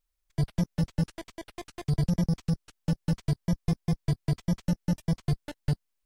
8-Bit Boss appearance
This is my new 8-Bit-Boss-appearance Sound. It can be used
to clarify a boss appearance.
This Sound was made with FamiTracker.
8-bit, boss, c64, chiptune, game, nintendo, retro, sega, video